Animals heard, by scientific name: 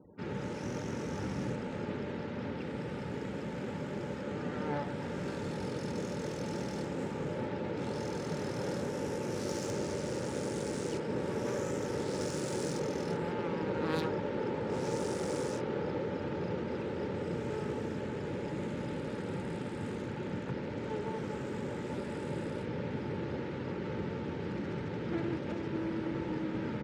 Chorthippus yersini